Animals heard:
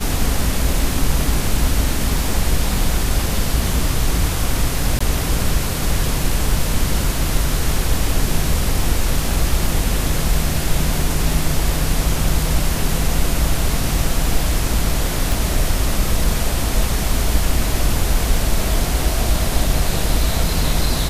Ovenbird